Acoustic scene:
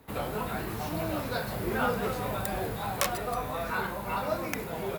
restaurant